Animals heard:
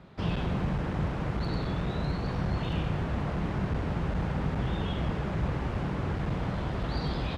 Eastern Wood pewee, Ovenbird, Red-eyed Vireo